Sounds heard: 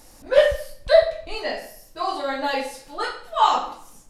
female speech and woman speaking, yell, speech, human voice, shout